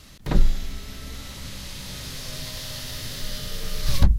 Car Window Up
Opel Astra AH electric window closing, recorded from inside the car.
car, field-recording, open, power-window, down, binaural, electric-window, automotive, electric-motor, sliding, window